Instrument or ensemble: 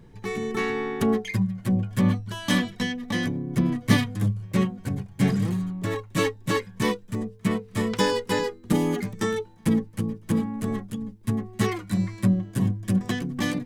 acoustic guitar